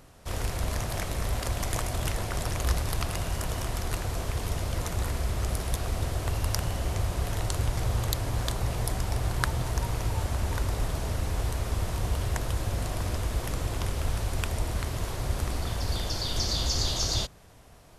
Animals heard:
Ovenbird